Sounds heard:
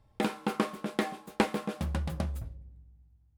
drum kit, percussion, musical instrument, music